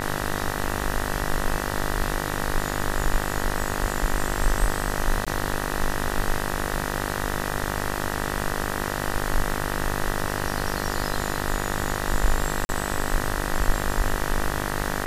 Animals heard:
Golden-crowned Kinglet, Mountain Chickadee, Red-breasted Nuthatch, Yellow-rumped Warbler